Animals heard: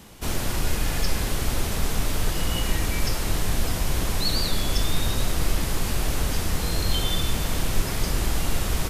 Eastern Wood pewee, Wood Thrush